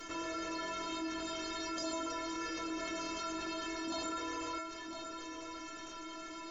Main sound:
pump